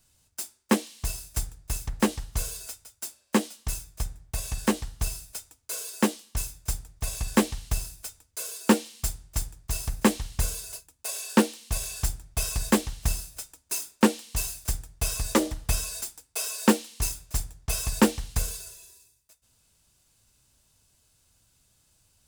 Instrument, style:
drum kit, hiphop